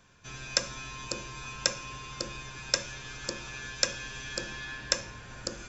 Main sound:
valve